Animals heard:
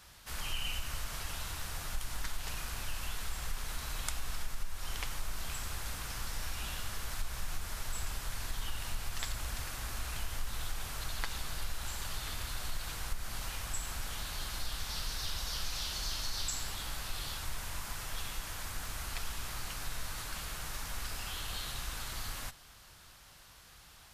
Ovenbird, Red-eyed Vireo, Unknown Mammal